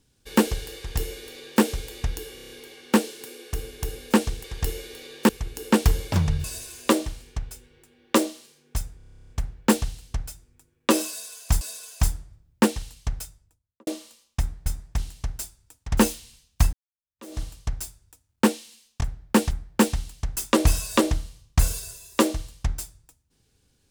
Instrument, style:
drum kit, funk